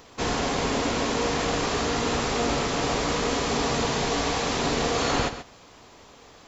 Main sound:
fan